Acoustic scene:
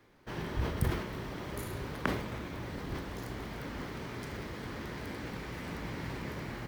residential area